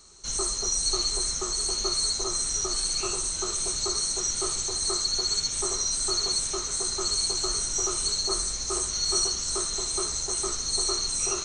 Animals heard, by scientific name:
Boana albomarginata, Boana faber, Scinax alter